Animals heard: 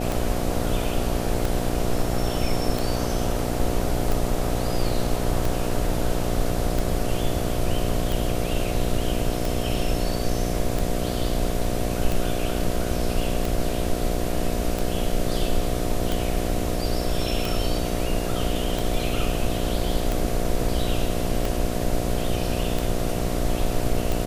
American Crow, Black-throated Green Warbler, Eastern Wood pewee, Red-eyed Vireo, Scarlet Tanager